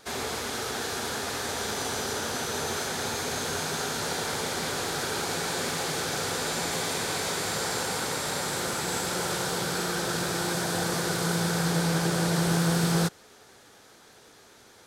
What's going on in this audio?
jet engine start, CRJ 900
You will also be able to hear the APU in the background before the engine starts because that's how airplanes work. Some airplanes just have quieter APUs.
Recorded with ICD UX560, possibly while using a deadcat.